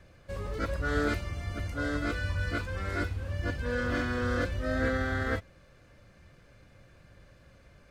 street accordeonist
Accordionist from eastern europe improvising tango music near the river Rhine in Cologne, Germany. Marantz PMD 671, Vivanco EM35
accordion, city, downtown, field-recording, music, people, street, tango